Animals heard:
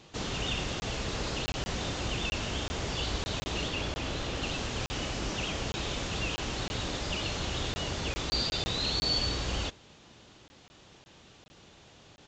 Eastern Wood-Pewee, Red-eyed Vireo